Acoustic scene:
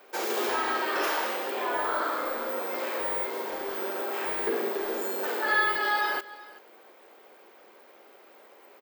cafe